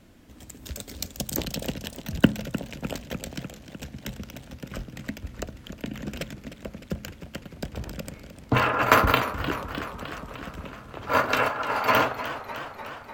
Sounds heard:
keyboard typing, keychain